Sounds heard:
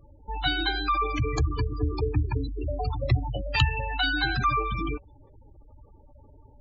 keyboard typing, phone ringing